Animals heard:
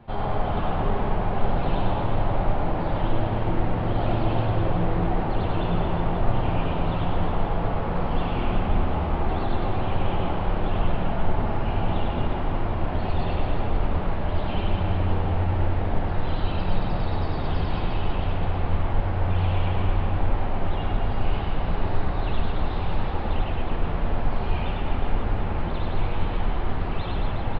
Ovenbird, Red-eyed Vireo